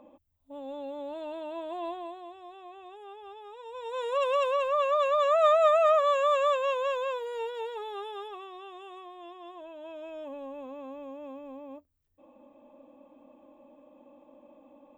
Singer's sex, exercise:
female, scales